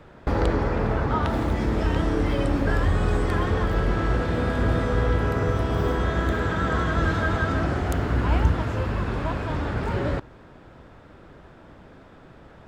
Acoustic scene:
street